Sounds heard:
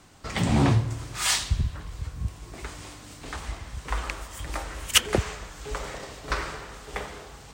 door open close, footsteps